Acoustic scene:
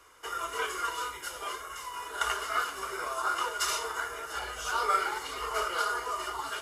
crowded indoor